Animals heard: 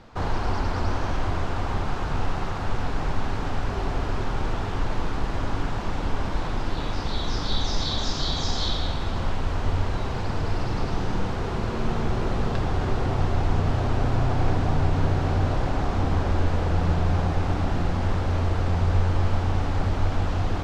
Black-throated Blue Warbler, Ovenbird